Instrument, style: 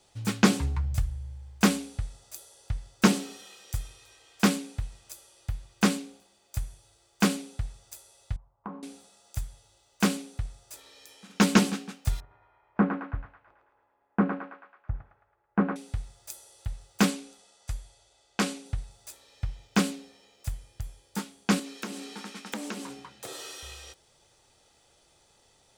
drum kit, rock